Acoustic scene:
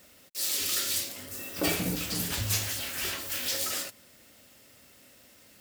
restroom